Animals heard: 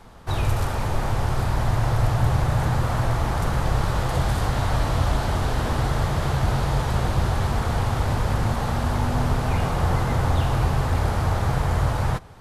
Baltimore Oriole